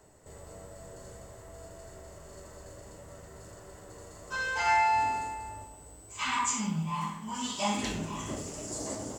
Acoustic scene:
elevator